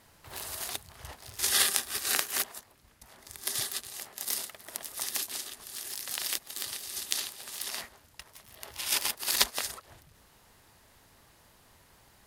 Grinding Styrofoam
Grinding a large styrofoam block with a rock.
Recorded with Zoom H1.
field-recording, noise, sound-design, styrofoam